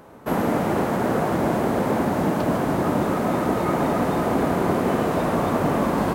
Seagull City
Recording of some seagulls on my roof and traffic on background.